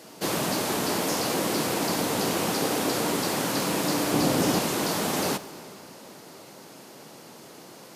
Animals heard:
Eastern Chipmunk